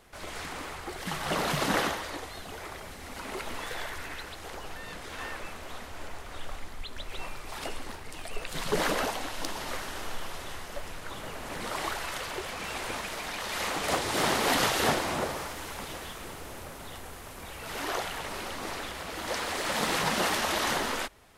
Atlantic Ocean, Ocean Waves Ambience sound
Atlantic ocean surf recorded on the beach right at the water's edge during an evening in September 2009. Some birds (plovers?) can be heard towards the end of the recording.